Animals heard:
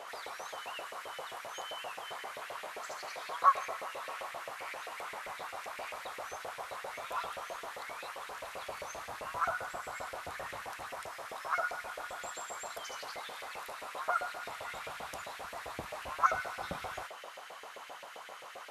Black-capped Chickadee, Canada Goose, Mallard, Northern Cardinal, Red-bellied Woodpecker, Red-winged Blackbird, Tufted Titmouse